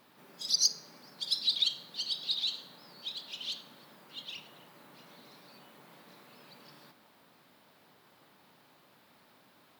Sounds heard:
bird, wild animals, animal